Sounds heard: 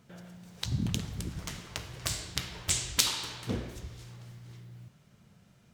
run